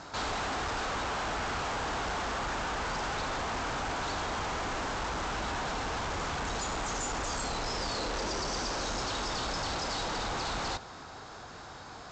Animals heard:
Black-throated Blue Warbler, Blackburnian Warbler, Ovenbird, Red-eyed Vireo